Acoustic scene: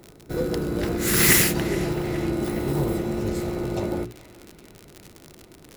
crowded indoor